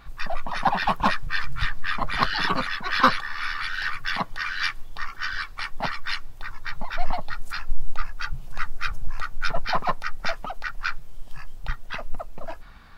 Waddling of Ducks
A small waddling of cayuga drakes and hens honking and dweeting